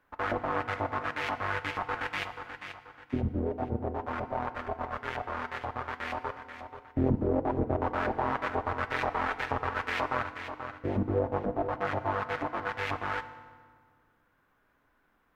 prologue02 loop
A simple loop for my game 'Don't want to be an Eyeraper'
game-development, intro, loop, mystic